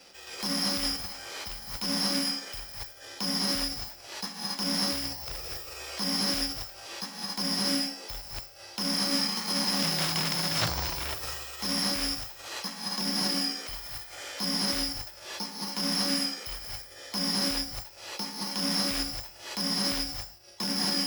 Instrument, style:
drum kit, rock